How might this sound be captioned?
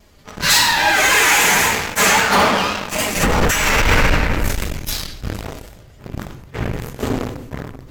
WOOD DOOR 1
closed, door, open, slam